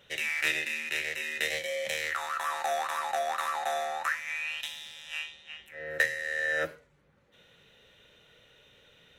Jaw Harp
Mouth, Harp, boing, Jaw, twang, spring